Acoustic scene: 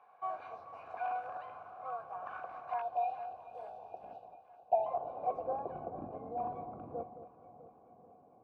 car